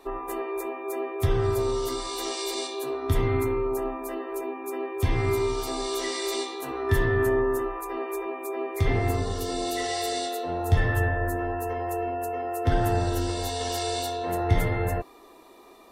Piano Loop good for any back drop